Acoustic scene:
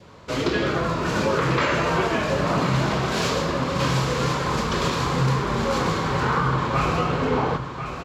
cafe